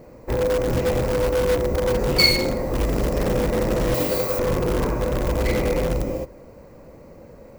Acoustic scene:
elevator